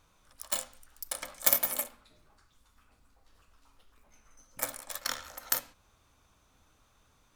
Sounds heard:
coin (dropping), domestic sounds and home sounds